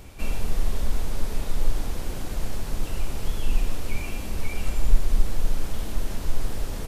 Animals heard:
American Robin, Hermit Thrush